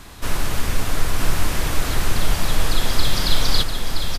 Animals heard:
Ovenbird